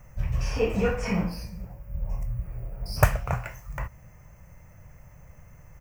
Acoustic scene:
elevator